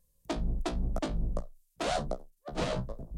A Tight grip type sound.lol